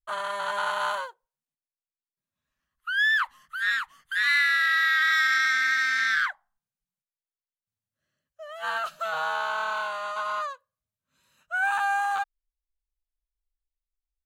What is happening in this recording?
Various types of screams from deep yelling to high pitched horror, conveying fear, panic, disgust, grief, pain.
Unfiltered/edited for your convenience. #adpp
Recorded using a RODE NT-1 Microphone through a UK=r22-MKII interface using REAPER.
I recorded this within a blanket fort to reduce external noise and potential echo.
panic, scream, fear, yell, grief, Female, woman, adpp, shout, cry, pain